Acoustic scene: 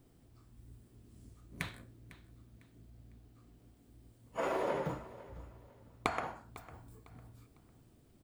kitchen